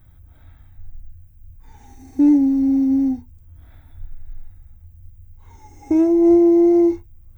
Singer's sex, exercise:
male, long tones